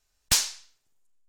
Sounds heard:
gunshot and gunfire, explosion